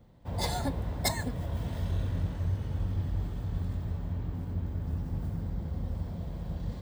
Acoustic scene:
car